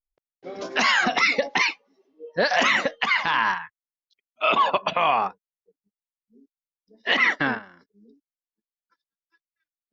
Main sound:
cough